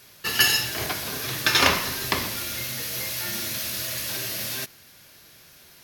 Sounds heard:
cutlery dishes, phone ringing, running water